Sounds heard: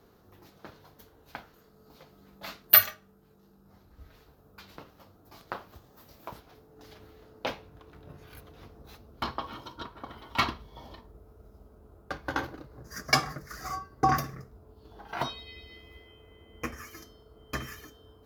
cutlery dishes, footsteps, keychain